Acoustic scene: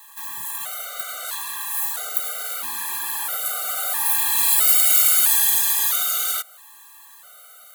street